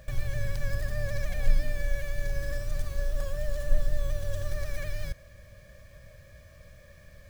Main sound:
mosquito